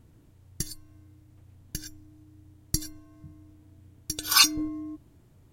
Fork Knife on plate Scuffs and scrapes close to mic
Sounds of scuffing and scraping from a fork and knife on an empty plate recorded close to a mic.